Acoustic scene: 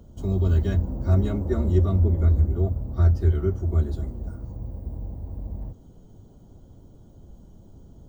car